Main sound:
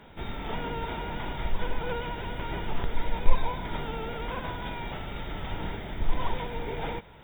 mosquito